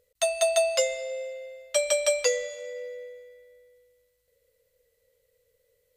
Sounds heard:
doorbell, door, domestic sounds and home sounds, alarm